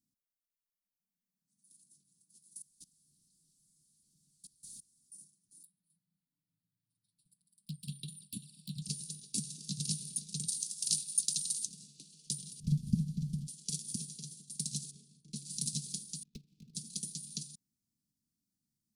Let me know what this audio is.
Scooping up a handful of change and dropping it on a wooden table top.